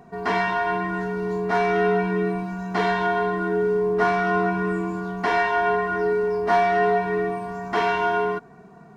Bled Mad Church Bells
h1 zoom. Bells just keeping ringing for many minutes.Starts win one ring and then another one. Stopped recording after a few minutes.